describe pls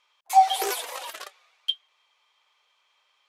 Small Robot P45 GreetHappily
robot small star wars r2d2 happy high battery exhausted sci-fi synth laser space alien fiction science
laser, battery, exhausted, alien, science, fiction, wars, robot, small, star, happy, space, synth, r2d2, high, sci-fi